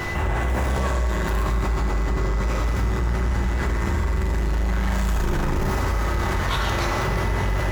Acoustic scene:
street